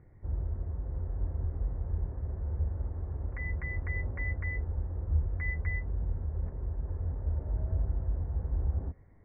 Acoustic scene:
car